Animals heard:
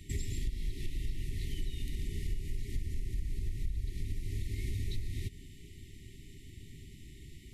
Black-capped Chickadee, Red-winged Blackbird